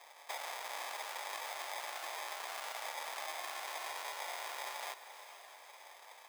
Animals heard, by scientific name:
Quesada gigas